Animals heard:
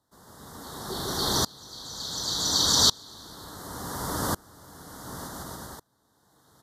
Ovenbird